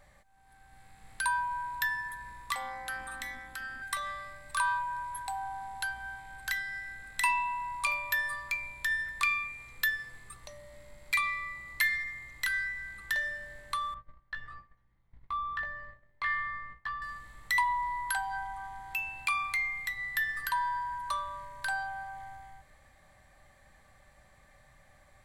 Music Box phrase
This is a small phrase from a wind-up music box that's been in my family for decades. It's over 50 years' old, probably much older. Unfortunately, I have no idea what the melody is or who wrote it. All I know is that the mechanism is made in Switzerland.